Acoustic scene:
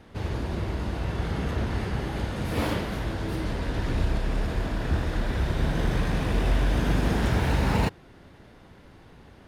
street